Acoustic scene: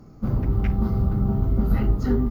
car